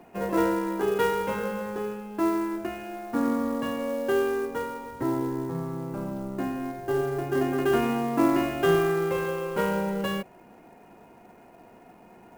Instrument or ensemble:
solo piano